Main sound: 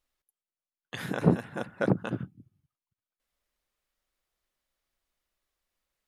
laughter